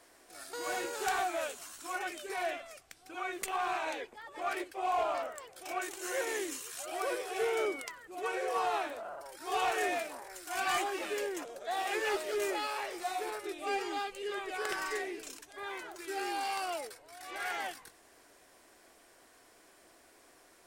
New Years, yelling, noisemakers, count down, distorted CEDARWOOD Lake Muskoka, 000101
New Years Eve countdown, outside, cold, small crowd (1999/2000). MiniDisc recorder with Sony ECM-DS70P.